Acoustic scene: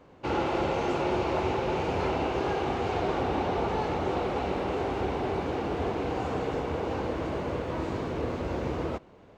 subway station